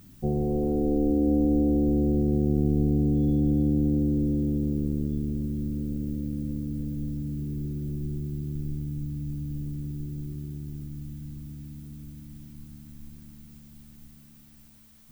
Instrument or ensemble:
folk harp